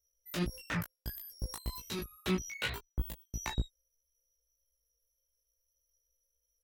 ClickerGroove 125bpm02 LoopCache AbstractPercussion
Abstract Percussion Loop made from field recorded found sounds